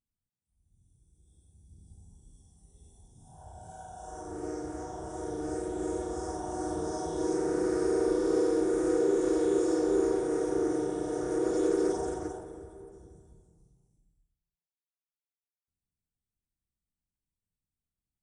Sci-Fi-X-02
Just a random Sci-fi effect.
Crazy, Effect, FX, Outer-Space, Paranormal, Sci-fi, Scifi, Strange, Unusual, Weird